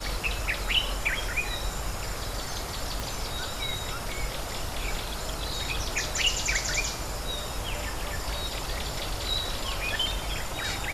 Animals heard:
Common Bulbul